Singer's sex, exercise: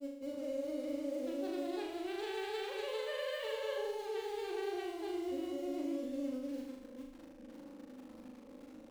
female, arpeggios